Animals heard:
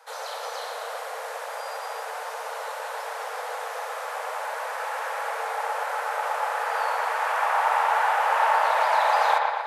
Ovenbird